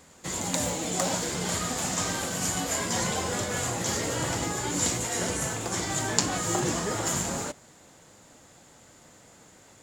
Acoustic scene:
crowded indoor